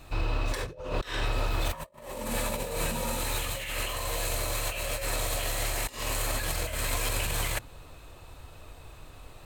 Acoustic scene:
restroom